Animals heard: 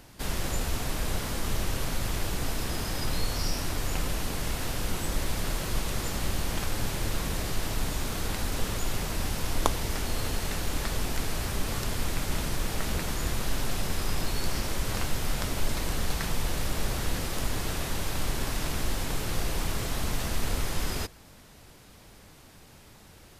Black-throated Green Warbler